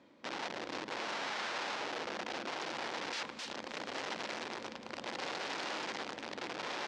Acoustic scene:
bus